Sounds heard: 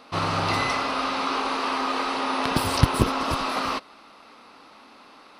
microwave, vacuum cleaner